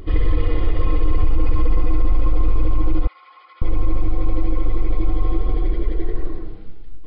Monster growl
A simple growl to be used for large creatures
animal, beast, beasts, creature, creatures, creepy, dinosaur, dragon, groan, growl, growling, growls, horror, lion, monster, noise, noises, processed, roar, scary, snarl, tiger, vocalization, voice, zombie